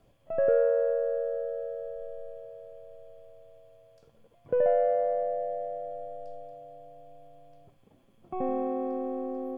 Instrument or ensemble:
electric guitar